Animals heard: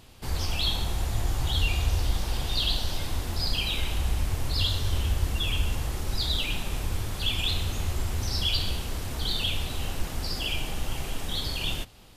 Eastern Wood pewee, Red-eyed Vireo